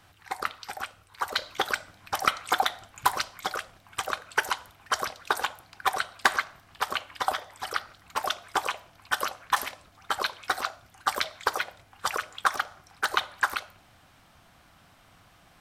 Dog - Drinking
A dog drinking some water in his bowl - interior recording - Mono.
Recorded in 2002
drinking, dog, drink